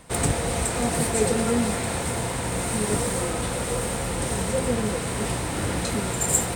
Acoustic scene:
subway